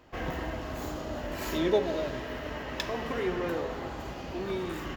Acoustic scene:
crowded indoor